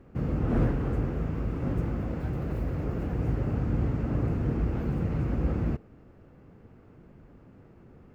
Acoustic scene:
subway